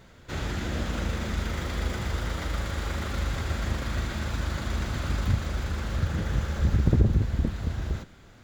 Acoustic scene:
street